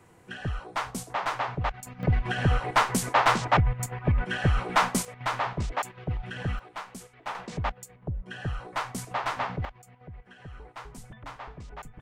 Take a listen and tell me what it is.
This loop has been created using the program Live Ableton 5 and someof the instruments used for the realization Usb Sonic Boom Box severalsyntesizer several and drums Vapor Synthesizer Octopus Synthesizer WiredSampler Krypt electronic drum sequencer reaktor xt2 Several syntesizers diGarageband 3